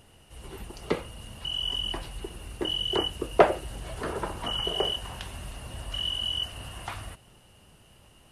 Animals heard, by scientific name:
Oecanthus pellucens